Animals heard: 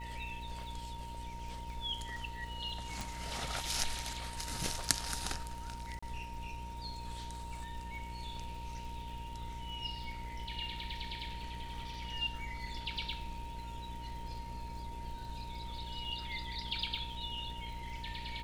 Apapane, Hawaii Akepa, Hawaii Creeper, Iiwi, Red-billed Leiothrix